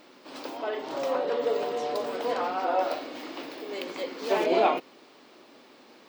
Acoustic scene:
crowded indoor